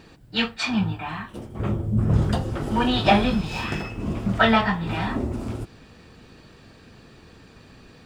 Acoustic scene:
elevator